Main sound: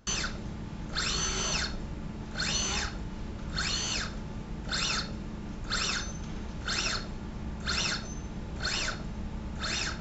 slide rail